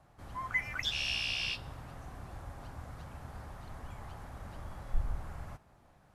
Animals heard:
Blue Jay, Red-winged Blackbird